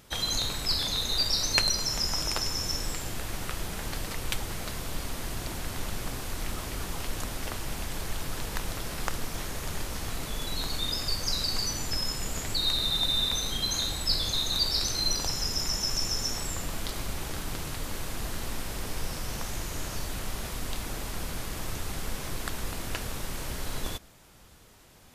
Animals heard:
Northern Parula, Winter Wren